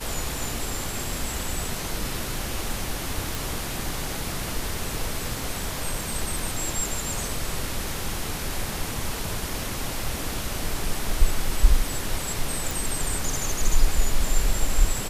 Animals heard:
Golden-crowned Kinglet